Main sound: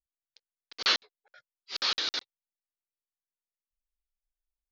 sniff